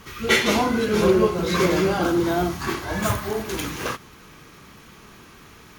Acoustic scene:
restaurant